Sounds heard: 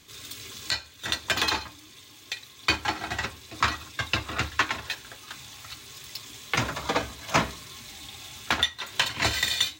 cutlery dishes, running water